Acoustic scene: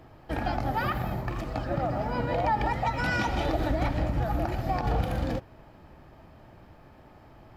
park